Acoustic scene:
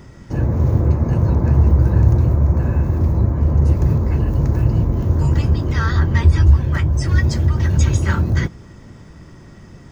car